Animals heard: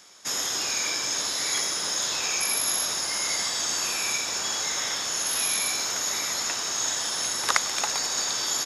Hauxwell's Thrush